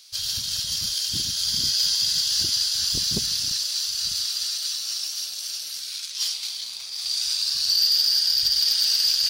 plastic rainstick 005
Sound of small metallic balls passing through a plastic rainstick.
fx, plastic, rainstick, rain, stico, pal-de-pluja, sound-effect, percussion, palo-de-agua, palo-de-lluvia, pl, percussi, stic, shaker